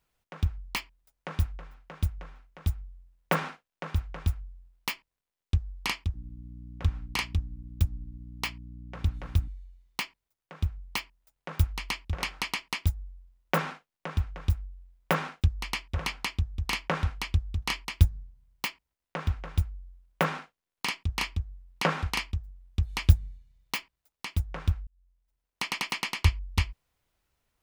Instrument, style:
drum kit, hiphop